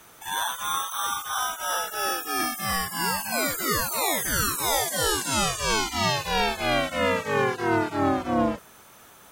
Tono de llamada de móvil
alert, call, cell, cellphone, message, mobile, phone, ring, UEM